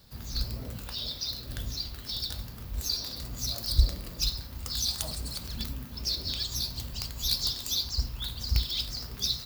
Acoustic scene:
park